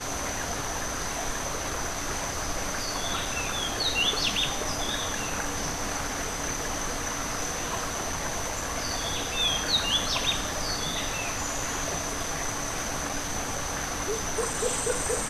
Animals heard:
Lesson's Motmot, Rufous-breasted Wren